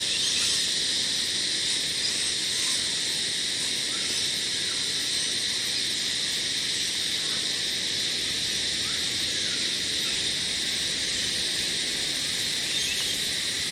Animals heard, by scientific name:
Psaltoda harrisii